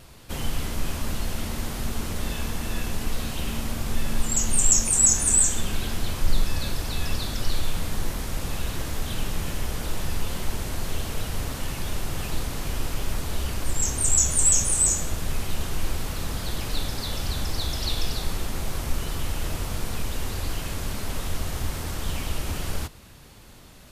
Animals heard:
Blackburnian Warbler, Blue Jay, Ovenbird, Red-eyed Vireo